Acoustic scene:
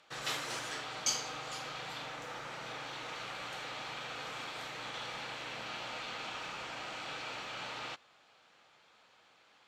elevator